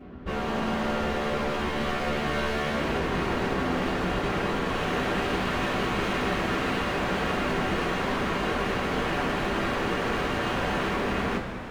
A sound generated in the software synthesizer Aalto, recorded live to disk in Logic and edited in BIAS Peak.
abstract, metallic, ominous, resonant, soundscape, synthesized